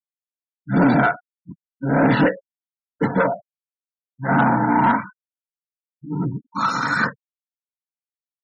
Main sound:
throat clearing